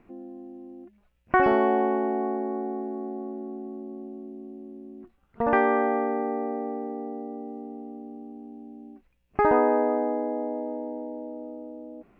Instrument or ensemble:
electric guitar